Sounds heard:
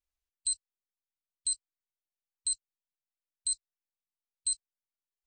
alarm